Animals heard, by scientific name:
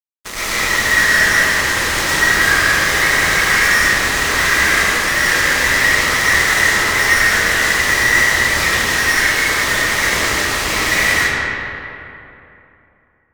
Boana bischoffi